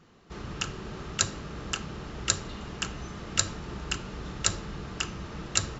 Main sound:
valve